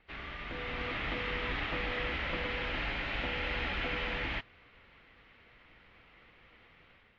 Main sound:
slide rail